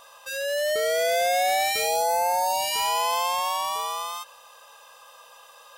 Ibert Xavier 2012 13 son1
Made using Audacity (only):
Generate 1 wave form
sawtooth start from 440 Hz to 1320 Hz
apply a fade in fade out effect
Apply a Phaser
stages : 2 dry/wet 128 LFO Frequency 0.4 LFO Depth 100 feedback 0
Echo
Delay time 1 Decay factor 0.5
Morphologie:
-Masse: mélange de noeuds et de sons tonique
-Timbre harmonique: Son brillant/puissant et agressif adouci par les fondus
-Grain: son rugueux
-Allure: relativement instable, léger effet de pompe dans le son
-Attaque: Faible à cause des fades in & out
-Profil mélodique: Son continu varié, variation serpentine
-Profil de masse: Son calibré grâce au phaser
Typologie:
Continu varié V